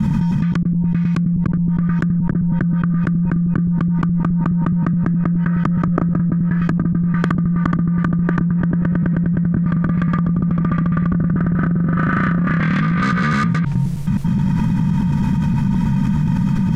clear plastic globe dropping
Clear plastic globe dropped and bouncing on stone tile floor